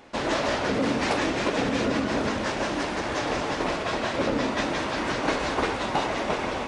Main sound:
train